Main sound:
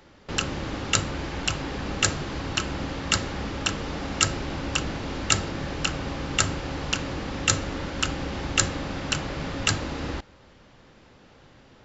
valve